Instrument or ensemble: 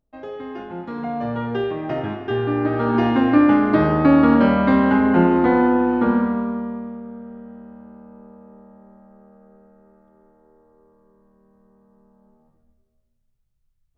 solo piano